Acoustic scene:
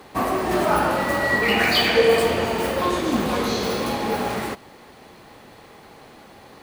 subway station